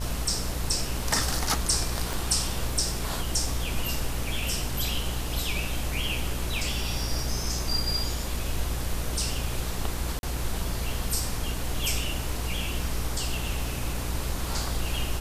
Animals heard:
Black-throated Green Warbler, Eastern Chipmunk, Red-eyed Vireo, Scarlet Tanager